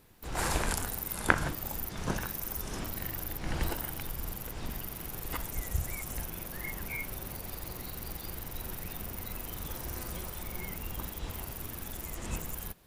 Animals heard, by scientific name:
Bicolorana bicolor